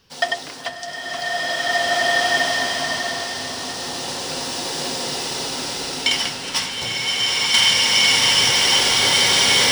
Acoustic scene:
kitchen